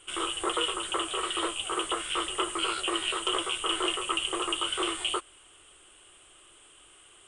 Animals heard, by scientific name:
Boana bischoffi, Boana faber, Scinax perereca, Sphaenorhynchus surdus